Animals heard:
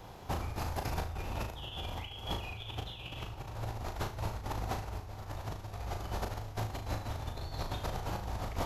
Eastern Wood-Pewee, Scarlet Tanager